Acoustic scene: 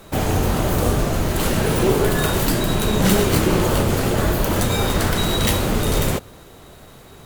subway station